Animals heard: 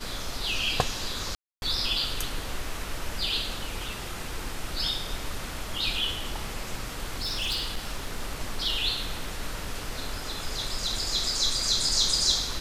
Ovenbird, Red-eyed Vireo